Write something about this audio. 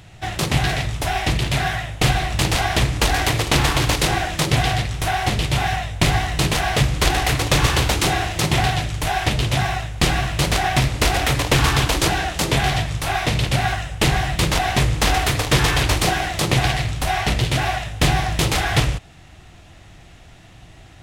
Taiko Body Vocal Beat 120BPM Loop Action Mood Cinematic
Body, Cinematic, Loop, Movie, Mood, Folk, Film, Drums, Beat, Kick, 120BPM, Vocal, Drum, Ethno, Action, Bass, Taiko